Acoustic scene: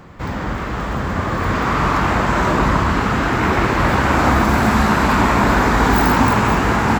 street